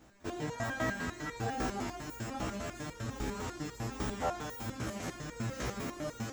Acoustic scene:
cafe